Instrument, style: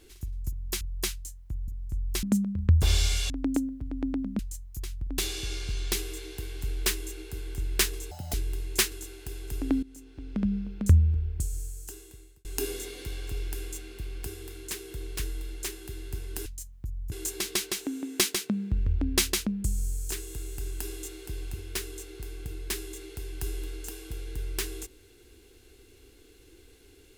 drum kit, latin